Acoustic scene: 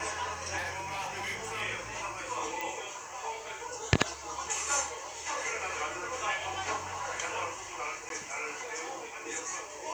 crowded indoor